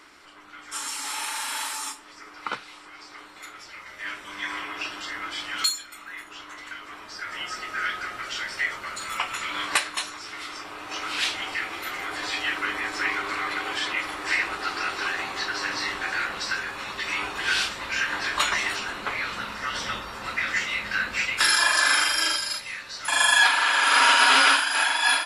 making duplicate keys 050111
05.01.2011: about 12.00. Gwarna street (exactly in the middle of the city of Poznan in Poland). short recording from duplicate keys workshop (a little one). the sound of the duplicating machine.